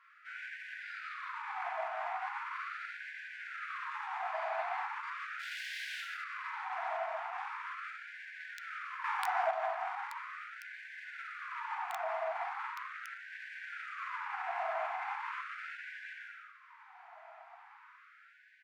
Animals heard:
American Goldfinch